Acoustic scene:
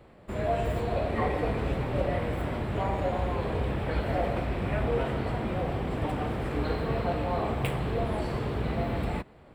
subway station